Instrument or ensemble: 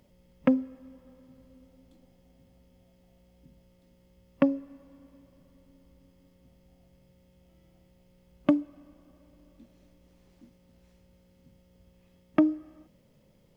electric guitar